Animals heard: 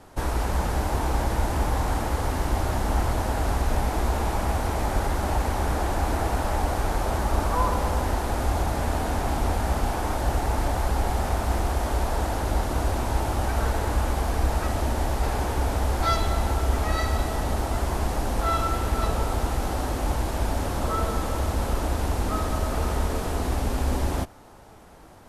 Canada Goose